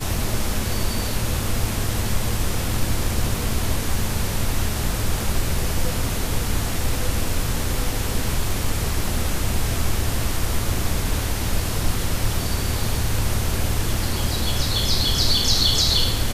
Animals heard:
Black-throated Green Warbler, Ovenbird